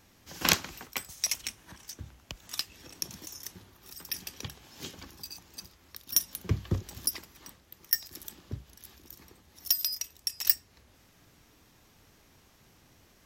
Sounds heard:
keychain